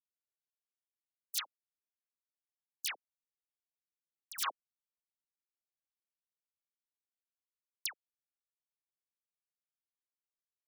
A couple of 'boing' sounds made using a jawharp.